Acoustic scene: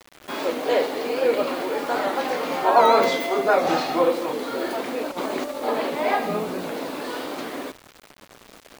crowded indoor